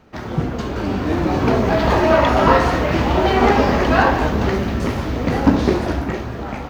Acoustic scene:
crowded indoor